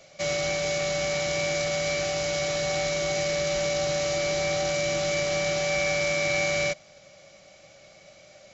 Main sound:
pump